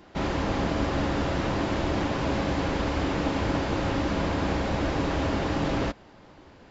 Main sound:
fan